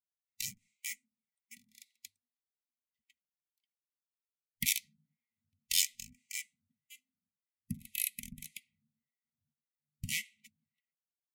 Piano Destruction - Squeak 3
Wooden shards of a partially destroyed piano being jiggled to produce a squeaking sound. Recorded close so less of the room is heard. Recorded in 2001.